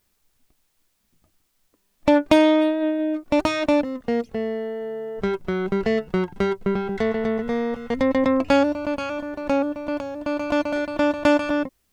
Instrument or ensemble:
acoustic guitar